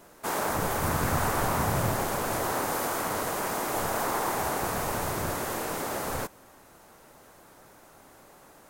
Spinifex Wind #1
Desert wind whispering through the spinifex!
Recorded during the daytime at a sacred site on Warlpiri country.
MS stereo with sennheisser mics.
I have EQed this recording to take out the rumbly bottom end and emphasise the whispering sounds of the wind.
Enjoy